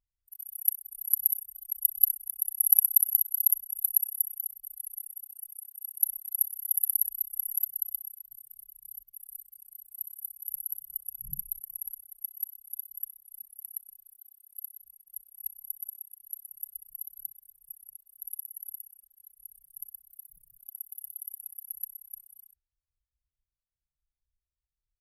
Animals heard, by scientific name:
Polysarcus denticauda